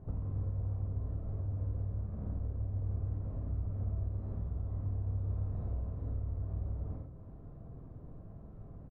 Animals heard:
Song Sparrow